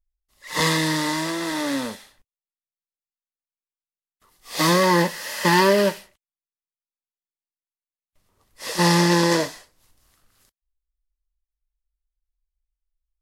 09 - Nose blow paper towel
CZ, Czech, nose, nose-blowing, Pansk, Panska, towel